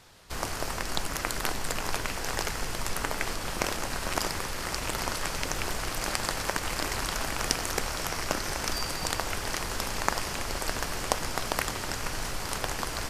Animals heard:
Black-throated Green Warbler